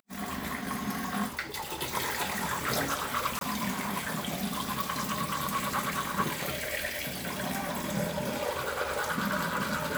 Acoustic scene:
restroom